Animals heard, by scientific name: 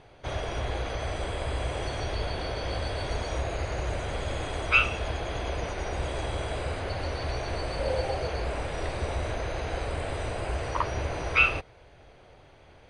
Boana albomarginata, Phyllomedusa distincta